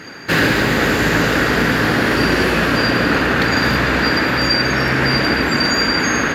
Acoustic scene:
street